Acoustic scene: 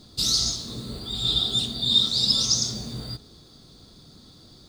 park